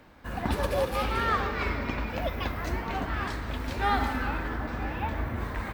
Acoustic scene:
park